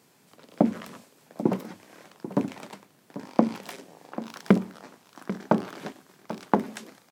wood 18a trekkingboots walk
Walking on a wooden floor: trekking boots. Recorded with a ZOOM H2 in a basement of a house: a large wooden table placed on a carpet over concrete. Normalized with Audacity.